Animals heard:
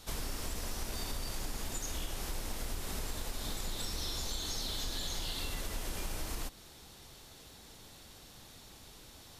Black-capped Chickadee, Black-throated Green Warbler, Hermit Thrush, Ovenbird